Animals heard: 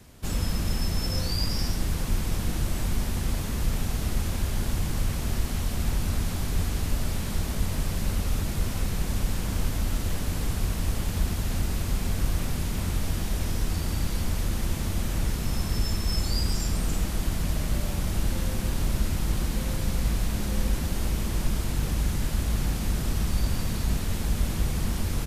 Black-throated Green Warbler, Blackburnian Warbler, Mourning Dove